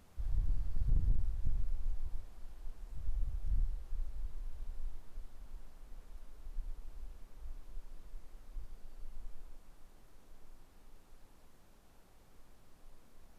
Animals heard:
Black-throated Green Warbler